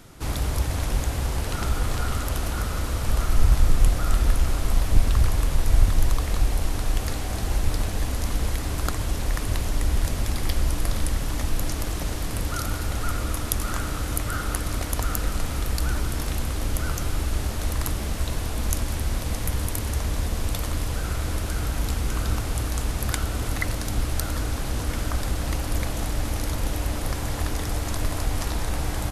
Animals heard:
American Crow